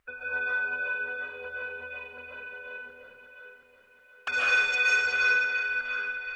W.o.C. BELL SYNTH D 175
bell lead synth Rich and beautiful
Bell, Drum-and-bass, synth